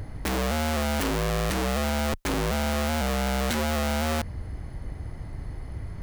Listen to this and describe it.
DeepBassloop3 LC 120bpm
Electronic Bass loop